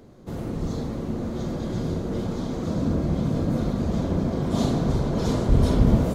London Underground Boarding and Interior
London Underground train approaches Waterloo tube station before boarding and doors close. Further recording of the train interior.
Recorded using Zoom H6n with MS module.